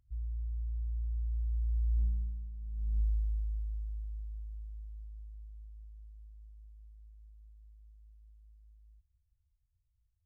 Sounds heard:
piano, keyboard (musical), musical instrument, music